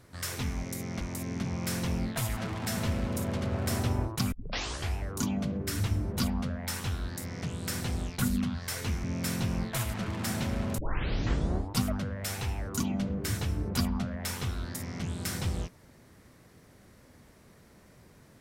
Strange Theme
Theme for some video material, ending credits etc...?
rhythmic, theme